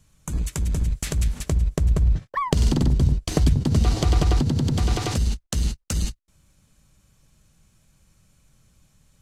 Drumloops and Noise Candy. For the Nose
rythms, drums, processed, experimental, extreme, sliced